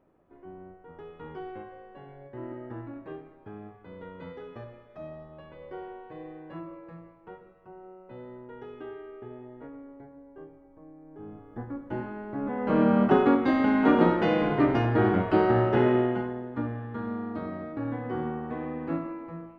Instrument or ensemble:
solo piano